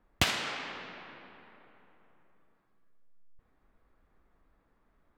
Flash 1,2MV 2
Buzz, electric, electric-arc, electricity, high-voltage, jacob, laboratory, s-ladder, tesla, unprocessed, volt, voltage